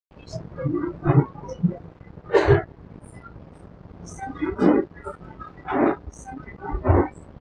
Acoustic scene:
subway